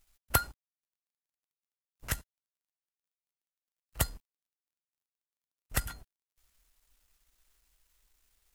Zippo Lighter
Here is the sound of a lighter clicking to ignite